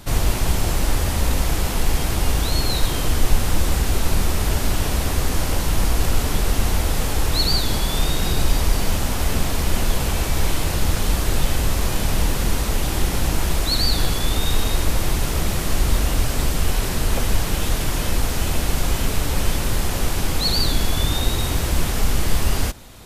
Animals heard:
Eastern Wood pewee, Red-breasted Nuthatch, Yellow-rumped Warbler